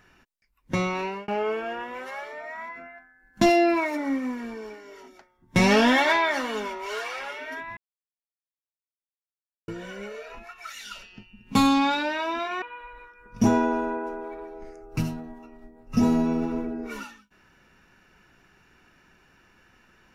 A guitar.
Recorded with an Alctron T 51 ST.
{"fr":"Guitare 1","desc":"Une guitare.","tags":"guitare acoustique musique instrument"}